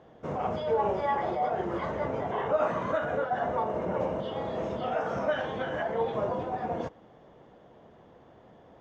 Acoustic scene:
subway